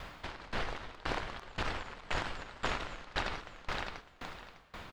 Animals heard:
Black-and-white Warbler